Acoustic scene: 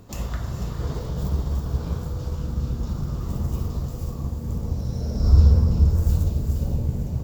elevator